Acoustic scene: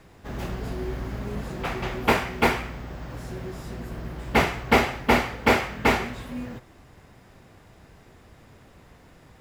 cafe